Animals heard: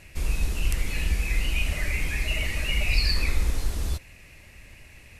Hawaii Akepa, Red-billed Leiothrix